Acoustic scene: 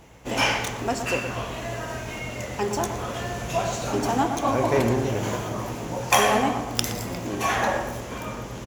restaurant